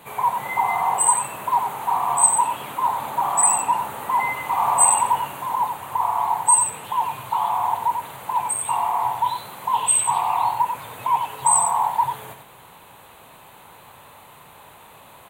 Bird Sounds of Knysna
Early morning bird calls, Knysna forest, featuring the turtle dove on solo, the Hadeda on horns, the sunbird on backing vocals, and a choir of nameless others
Recorded in Knysna forest, South Africa, using a Behringer C1 mic with Audiobox sound card interface. Light compression, amplification and EQ on Studio One software.
bird, bird-calls, birds, bird-sounds, forest, nature, nature-sounds, turtle-dove